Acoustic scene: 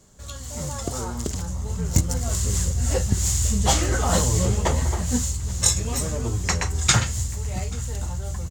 restaurant